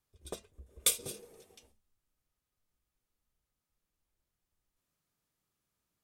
Small metal bucket being pushed
Pushing a small metal bucket across a surface.
bucket, drag, handle, hinge, hinges, metal, metallic, movement, pail, push, scrape, swing, swinging